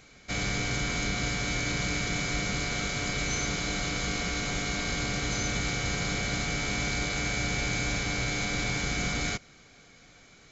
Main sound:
pump